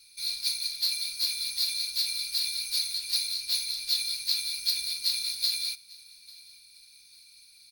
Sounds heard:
bell